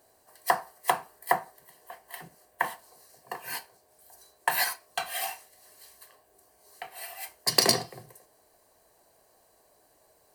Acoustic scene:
kitchen